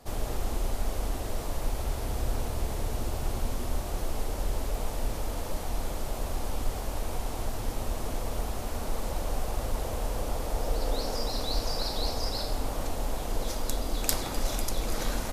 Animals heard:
Common Yellowthroat, Ovenbird